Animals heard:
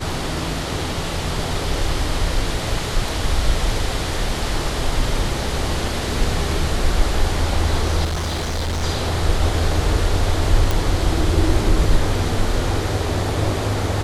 Ovenbird